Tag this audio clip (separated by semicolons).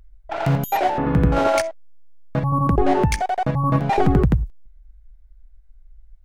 ambient; glitch; idm; nes; snes